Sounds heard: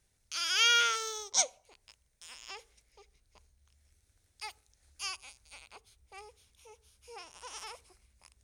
crying and sobbing, human voice